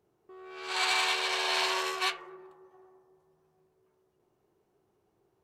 hard grating metal gate
A metal door in my street in Lyon France, which produces a strange grating sound.
gate, door, squeak, metal, grate